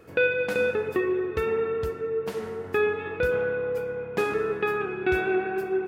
Instrumental composition - piano, bass, solo guitar, drums.
acoustic, atmospheric, guitar, instrumental, melodic, synthesizer